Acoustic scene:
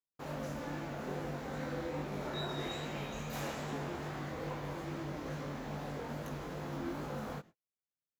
subway station